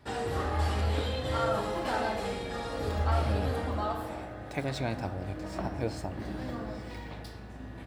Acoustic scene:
cafe